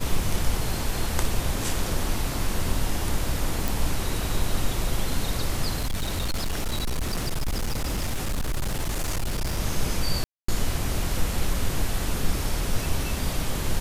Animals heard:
Black-throated Green Warbler, Winter Wren